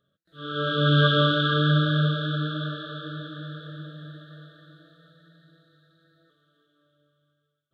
This is a sound I synthesized using ZynAddSubFX. I had to keep it around after I accidentally created it while playing around. It sounded a lot like this noise in the game series known as "Myst" specifically it reminds me of the sounds in "Riven" (the sequel to Myst) when you travel through books. If you played the game that will all make sense and if not and you are really bored and like puzzles those are amazing games :-)
This sound is part of the filmmakers archive by Dane S Casperson
A rich collection of sound FX and Music for filmmakers by a filmmaker
Tech Specs
HTZ: 44.1
Source: Synthesized (in ZynAddSubFX)